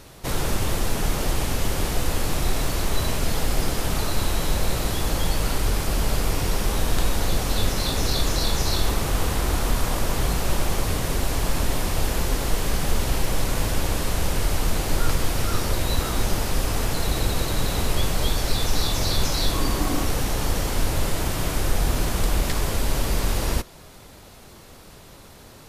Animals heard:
American Crow, Black-throated Green Warbler, Ovenbird, Winter Wren